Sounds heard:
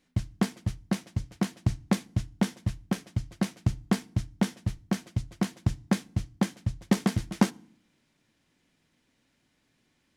bass drum, snare drum, drum kit, drum, percussion, musical instrument, music